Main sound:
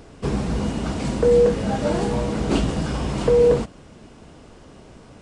beep or bleep